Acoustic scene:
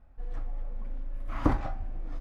kitchen